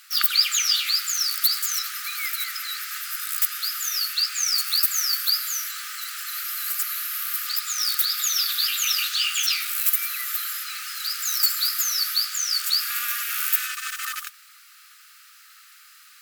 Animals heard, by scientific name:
Poecilimon nobilis